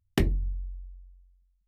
WATERKICK FOLEY - HARM 02
Bass drum made of layering the sound of finger-punching the water in bathtub and the wall of the bathtub, enhanced with harmonic sub-bass.
bassdrum, foley, kick, percussion